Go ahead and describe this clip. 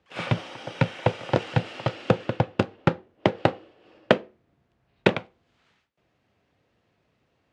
Balloon-Inflate-07-Strain
Balloon inflating while straining it. Recorded with Zoom H4
balloon, inflate, strain